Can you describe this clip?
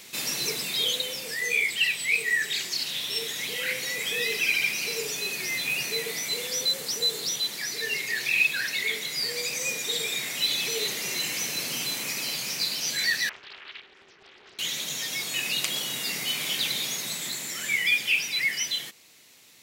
Dawn chorus in Gloucestershire, recorded May 2016. Open countryside, but near a hedge